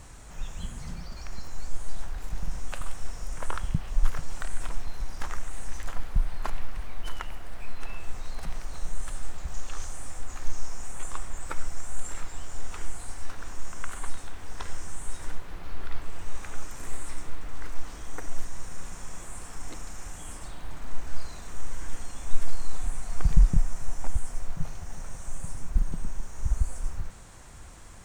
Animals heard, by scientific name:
Amphipsalta zelandica